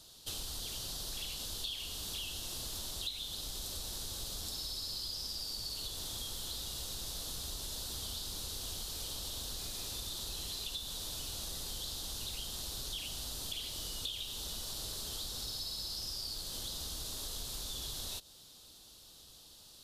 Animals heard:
Orange-crowned Warbler, Western Tanager